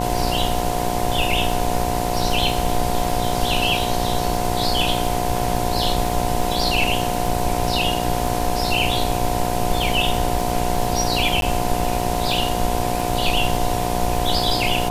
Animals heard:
Red-eyed Vireo